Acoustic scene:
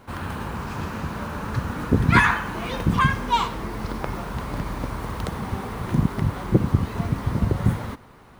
park